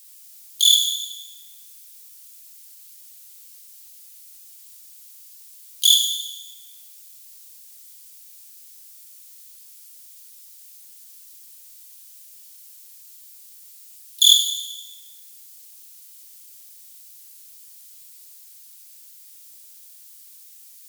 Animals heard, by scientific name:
Eugryllodes pipiens